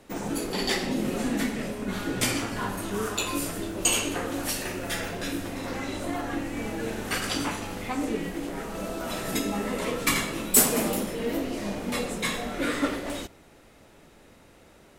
AC Alicante Breakfast
Recorded with a zoom H5 over breakfast at around 9am during breakfast in the Hotel AC Alicante